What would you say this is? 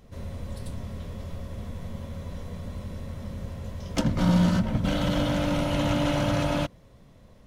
Recording of my HP Scanner. Lots of background noise (its a very quiet scanner)